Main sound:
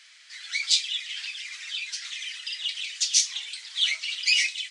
bird chirp